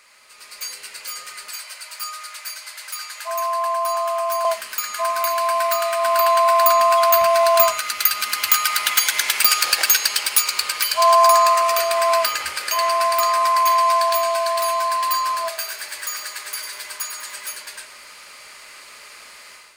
"Talking Silver Rail Express" toy train circa 1991 recorded with Blue Snowflake USB microphone and MacBook using Audacity. Length is about 1 minute.